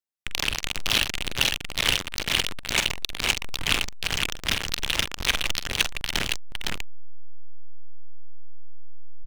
I use a lot of cable covers to protect various cables in my house. They make a rather interesting bone rattling sound.